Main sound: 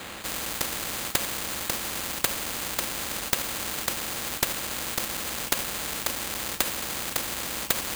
valve